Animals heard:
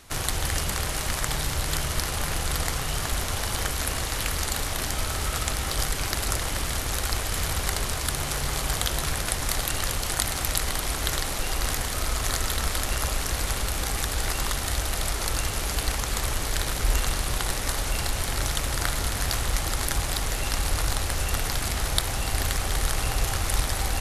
Canada Goose